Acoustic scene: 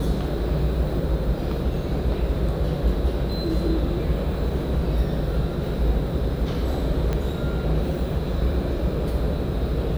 subway station